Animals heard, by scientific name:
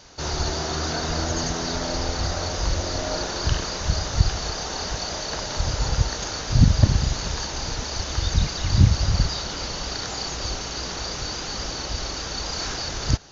Gryllus campestris